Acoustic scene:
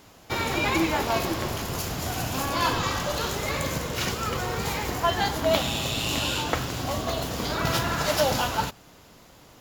park